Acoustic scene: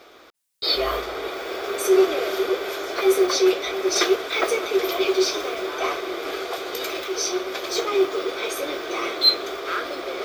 bus